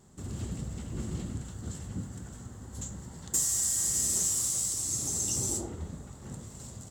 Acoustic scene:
bus